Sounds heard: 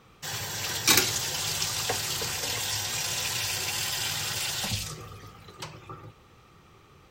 cutlery dishes, running water